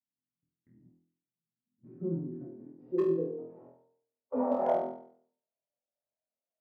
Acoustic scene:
elevator